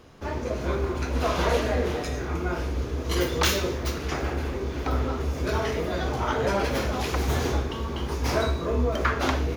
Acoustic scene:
restaurant